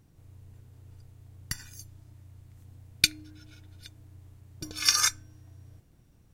Fork Knife on plate Scuffs and scrapes close to mic
Sounds of scuffing and scraping from a fork and knife on an empty plate recorded close to a mic.